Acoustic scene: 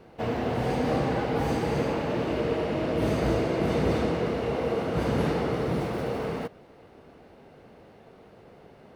subway station